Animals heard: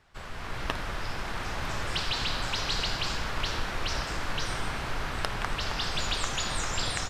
Blackburnian Warbler, Ovenbird, Wood Thrush